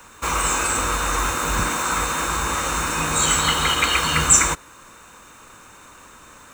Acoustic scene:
park